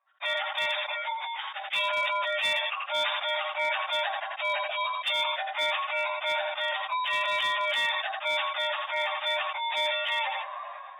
Funky Electric Guitar Sample 12 - 90 BPM
Recorded using a Gibson Les Paul with P90 pickups into Ableton with minor processing.
electric, funk, guitar, rock, sample